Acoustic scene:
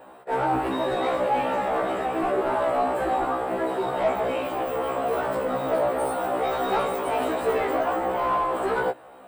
subway station